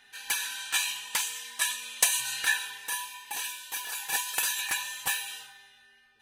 Japan Asian Hand Cymbals Improv
A pair of small hand cymbals, from the instrument collection of my friend in Kashiwa, Japan. Improvising, hopefully good to chop and loop.
Recorded with Zoom H2n in MS-Stereo.
rhythmic, metal, handcymbals, traditional, percussive, ethnic, acoustic, percussion, groovy, Japanese, drum, hand-cymbals, scraping, scrape, rhythms, cymbals, iron, improv, Asian, China, improvised, Chinese, metallic, jam, rhythm, matsuri, drums, Japan, steel, cymbal